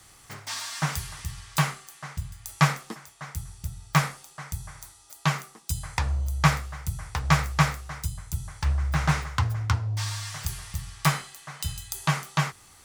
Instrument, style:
drum kit, latin